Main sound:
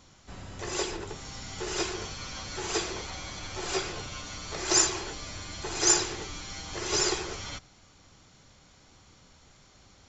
slide rail